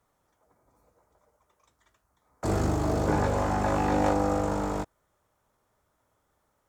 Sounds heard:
coffee machine